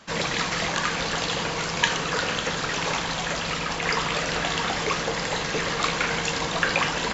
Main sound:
pump